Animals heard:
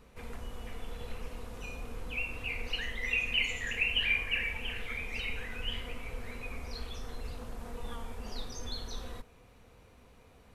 Red-billed Leiothrix